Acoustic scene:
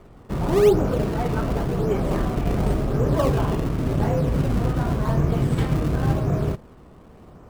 subway